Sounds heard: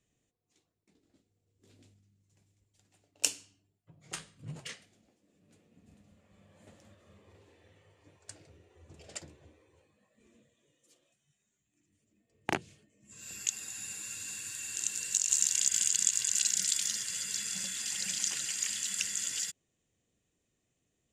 door open close, footsteps, light switch, running water, toilet flushing